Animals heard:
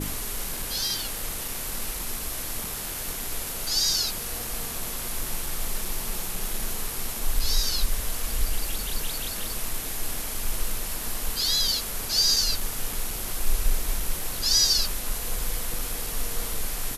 Hawaii Amakihi